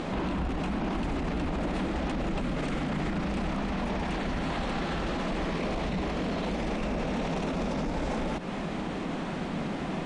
Paseo en bicicleta en la ciudad / Bike ride in the city
Realicé esta grabación en un pequeño traslado en bicicleta durante mayo del año 2012 a las 18:00 hrs.
Grabado con una Zoom H1.
I made this recording in a small bicycle shuttle during May 2012 at 18:00 hrs.
Recorded with a Zoom H1.